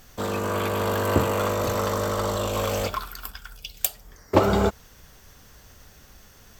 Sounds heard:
coffee machine